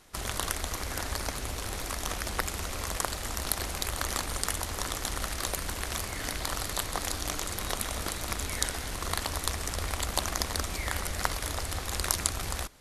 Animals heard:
Veery